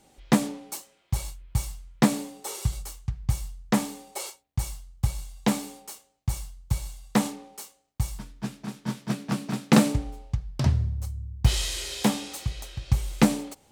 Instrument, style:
drum kit, rock